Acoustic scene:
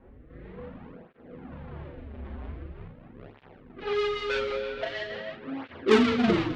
elevator